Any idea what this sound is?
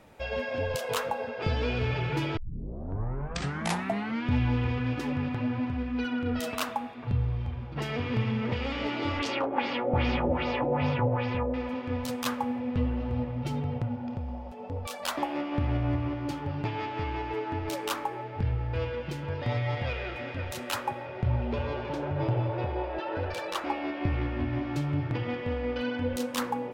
Experimental Guitar and drum machine
this song is easy guitar composition in Bm tonality, where I first experimenting with drum-machine.
echo, drums, lo-fi, atmospheric, reverberation, experimental, distortion, song, music, rock, guitar, ambient, drum-machine, elecric-guitar, electronic, solo, psychedelic, noise, delay, Bm-chord